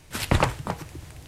me jumping in front of the microphone inside my silent room.